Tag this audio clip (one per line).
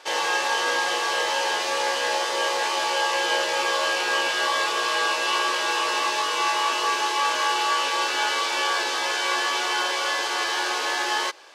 reverb
audacity
noise